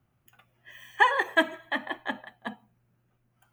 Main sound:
laughter